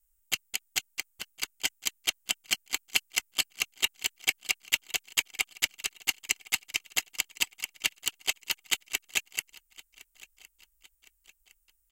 Ticking Timer
If you enjoyed the sound, please STAR, COMMENT, SPREAD THE WORD!🗣 It really helps!